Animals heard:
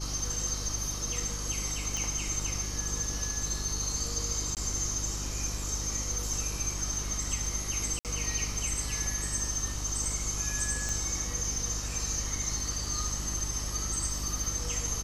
Cinereous Tinamou, Gray-fronted Dove, Hauxwell's Thrush, White-winged Becard